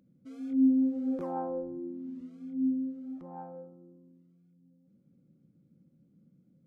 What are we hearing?
Good day. This short sound make by Synth1. Hope - you enjoy/helpful
sounddesign, gamesound, gameaudio, sound-design, sfx